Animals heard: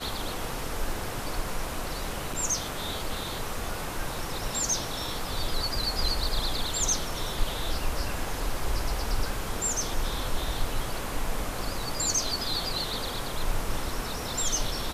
Dusky Flycatcher, Green-tailed Towhee, Mountain Chickadee, Mountain Quail, Yellow-rumped Warbler